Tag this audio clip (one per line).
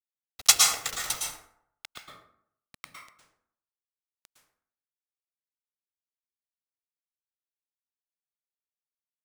metal
off
switch
machine
clack